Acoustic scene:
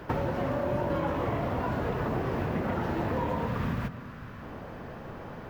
crowded indoor